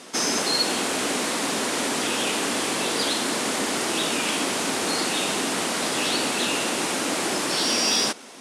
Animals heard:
Black-throated Green Warbler, Red-eyed Vireo